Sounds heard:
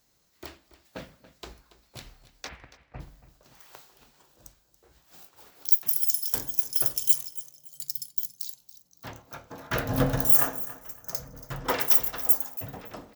door open close, footsteps, keychain